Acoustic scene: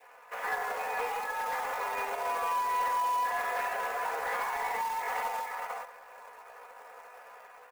cafe